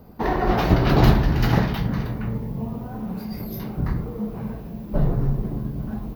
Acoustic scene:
elevator